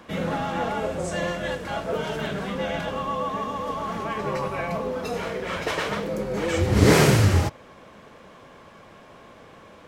Evening atmosphere outside the very excellent café and restaurant "San Anton" in Agüimes on the island of Gran Canaria. People are sitting outside the café, cars and scooters passing by, children are playing.
Recorded with a Zoom H2 with the mics set at 90° dispersion.
This sample is part of the sample-set "GranCan" featuring atmos from the island of Gran Canaria.